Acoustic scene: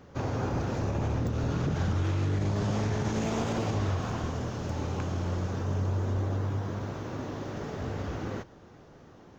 street